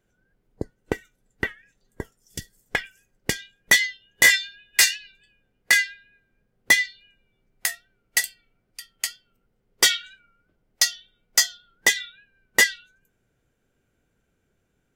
me hitting a metal compressed air can. it makes some nice pitch shifting reverberations when tapped. this was recorded at my desk
compressed, spray, warping, hit, impact, metallic, can, foley, metal